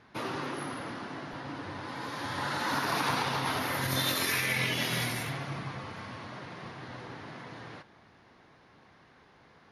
graffito uccello masaccio
florence, ambient-noise, background-noise, firenze, noise, city, background, ambient, car